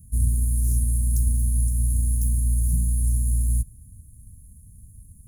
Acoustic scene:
kitchen